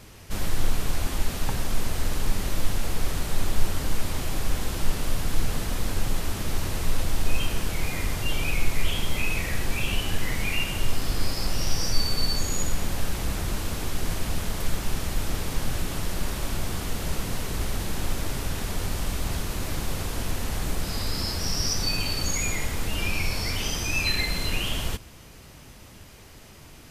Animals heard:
Black-throated Green Warbler, Rose-breasted Grosbeak